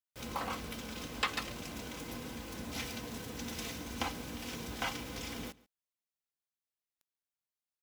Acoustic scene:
kitchen